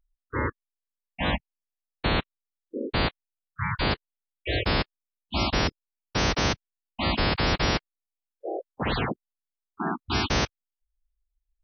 Sequences loops and melodic elements made with image synth. Based on Mayan number symbols.
loop, sequence, sound, space